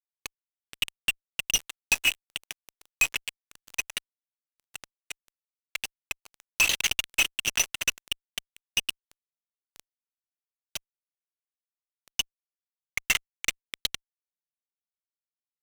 Bathroom Tiles-Handled-02
The sound of ceramic bathroom tiles being played around with in someone's hands.
Ceramic, Clang, Handle, Handled, Move, Moved, Scrape, Tile, Tiles, Tink